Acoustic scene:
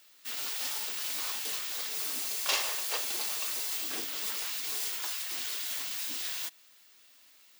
kitchen